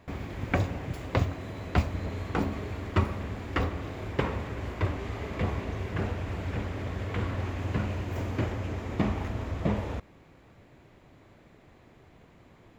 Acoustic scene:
subway station